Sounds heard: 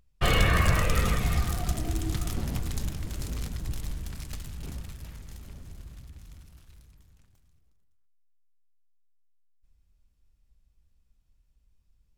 fire